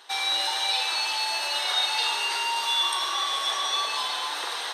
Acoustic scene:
subway station